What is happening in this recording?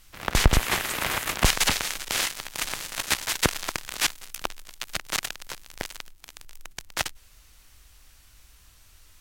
the crackling of an old scratched record
record, scratch